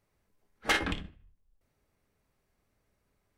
smash on head with fire extinquisher
I needed a sound for someone getting hit on the head with a fire extinguisher. It's a fire extinguisher hitting a small concrete block wrapped in canvas. It doesn't sound quite right, but it makes a good starting point. It was recorded with a cheap condenser microphone onto a portable Sony MD recorder (MZ-N707).